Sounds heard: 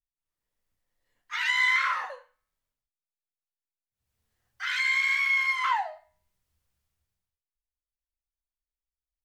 screaming, human voice